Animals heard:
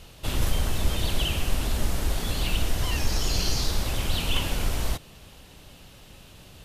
Chestnut-sided Warbler, Red-eyed Vireo